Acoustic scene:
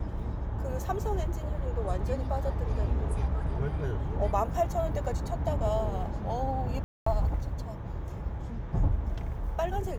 car